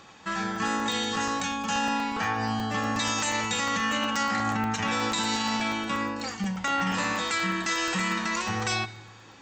An Original Composition for a Collab with Dan Lucaz the winner of my Audacity challenge. Key Of A.